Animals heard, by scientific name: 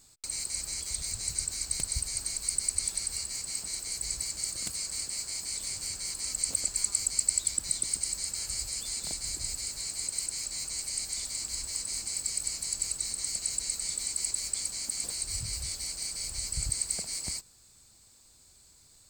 Cicada orni